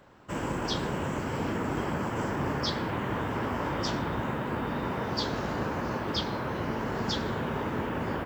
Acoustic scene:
residential area